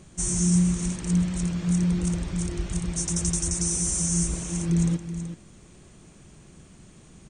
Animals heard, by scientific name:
Pauropsalta mneme